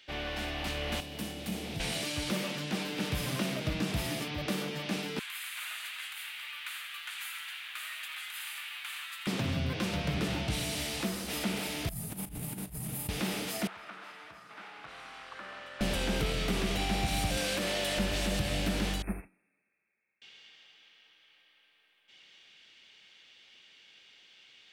Chiptuned ROck Music
Trailer music for a school project